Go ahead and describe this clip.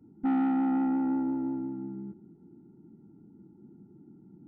Weird alien sound
Created this by messing around with the pickbass preset on fl studio's harmor.
alien, fl-studio, harmor, spacy, weird